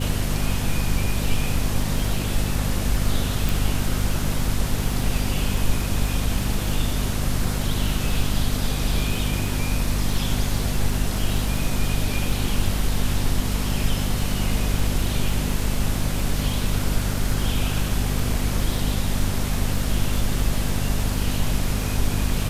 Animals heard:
Ovenbird, Red-eyed Vireo, Tufted Titmouse